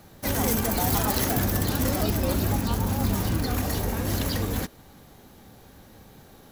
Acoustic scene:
park